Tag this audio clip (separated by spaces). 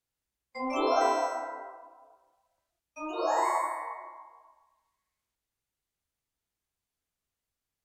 fairies fantasy fairy talk play playing talking